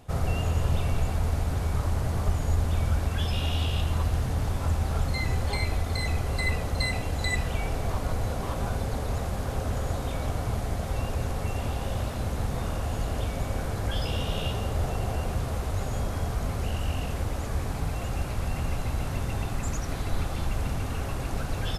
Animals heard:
Black-capped Chickadee, Blue Jay, Red-winged Blackbird, unidentified bird